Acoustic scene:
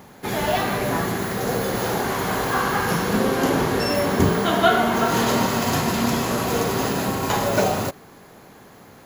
cafe